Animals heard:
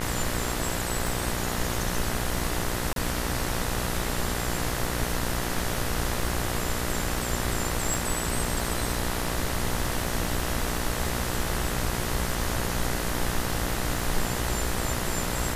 Golden-crowned Kinglet